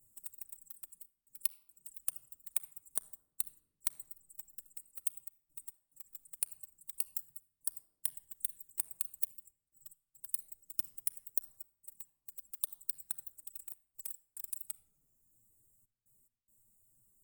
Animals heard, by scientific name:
Decticus albifrons